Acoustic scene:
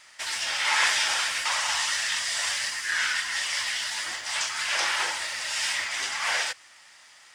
restroom